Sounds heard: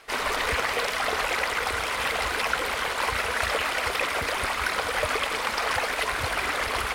stream, water